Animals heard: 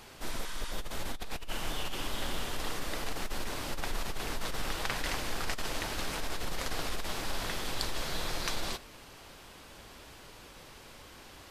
Ovenbird, Scarlet Tanager